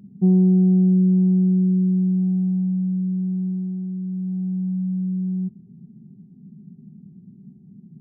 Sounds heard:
bass guitar, guitar, plucked string instrument, musical instrument, music